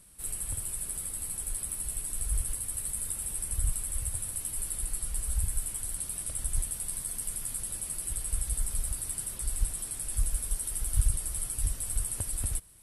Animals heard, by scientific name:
Diceroprocta vitripennis